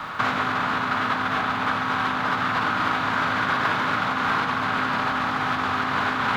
room tone depanneur corner store walk-in fridge open airy +start stop Montreal, Canada
open, stop, corner, tone, store, Canada, depanneur, airy, Montreal, room, start, walk-in, fridge